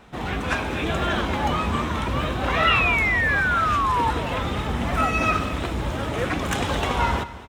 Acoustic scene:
park